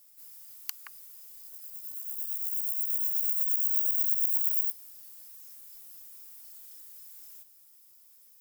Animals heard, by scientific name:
Chorthippus bornhalmi